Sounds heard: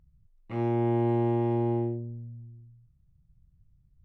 bowed string instrument, musical instrument, music